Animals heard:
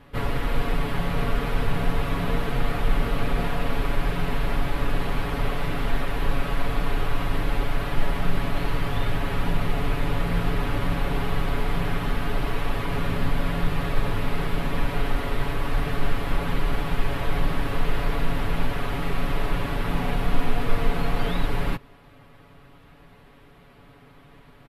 Hawaii Amakihi